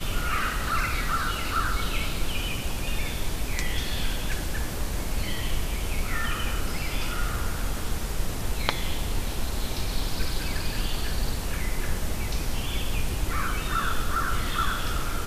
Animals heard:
American Crow, American Robin, Blue Jay, Ovenbird, Pine Warbler, Red-eyed Vireo, Veery